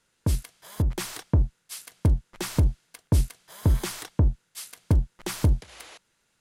Drum Loop incorporating a Polaroid sample and a kick. 84BPM